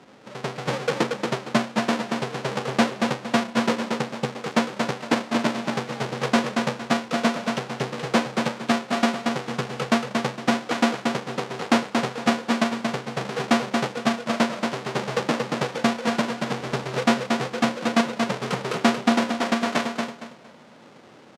Garifuna Drummers 3
Garifuna Drumming 3, Placencia, Belize
hungu-hungu, Chumba, field-recording, Punta, African, Paranda, Cross-rhythm, Segunda, sisera, loop, Caribbean, drumming, beat, indigenous, tribal, conga, primero, drum, polyrhythm, rhythm, trance, music, Belize, djembe, Garifuna, rhythmic, drums, dance, syncopation, percussion